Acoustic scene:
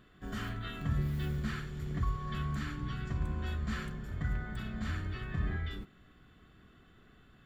car